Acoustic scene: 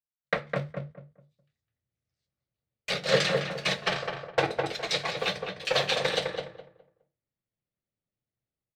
kitchen